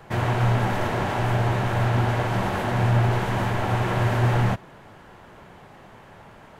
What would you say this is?
Electric machine engine large air-conditioner hum noise
Electric machine, engine, large air conditioning unit, hum, noise, field recording
Recording device: Roland R-26 portable digital recorder.
Microphone: Built-in directional XY stereo microphone.
Edited in: Adobe Audition (adjusted gain slightly, for a good signal level).
Date and location: October 2015, a rather large air conditioning unit in a public parking garage, in Sweden.
air-conditioner, electric-machine, engine, fan, freezer, hum, industrial, machine, mid-frequency, motor, motor-noise, noise, refrigerator, ventilation